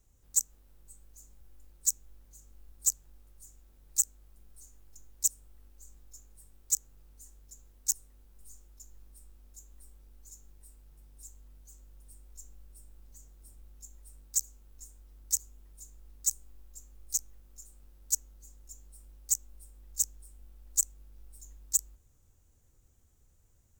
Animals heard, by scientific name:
Eupholidoptera garganica